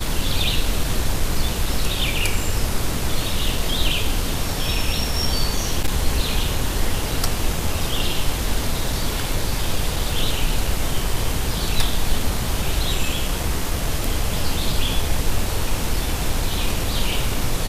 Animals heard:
Black-throated Green Warbler, Brown Creeper, Red-eyed Vireo